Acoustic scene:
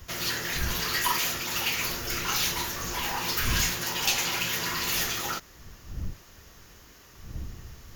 restroom